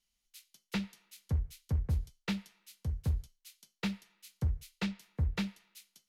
Tight snare Beat 155bpm
shakers, electronic, drum, bpm, 155, tight, hi-hat, snare, rhythm, hip-hop, beat, breakbeat, drums, hard, loop, kick, slow, drumloop